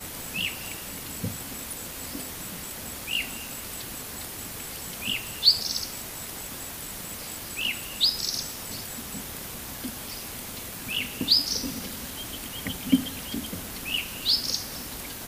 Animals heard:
Red-backed Scrub-Robin